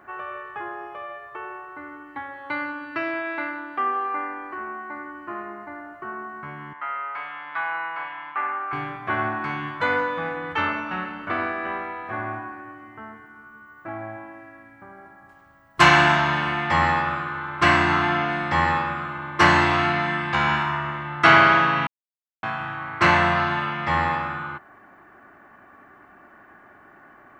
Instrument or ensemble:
solo piano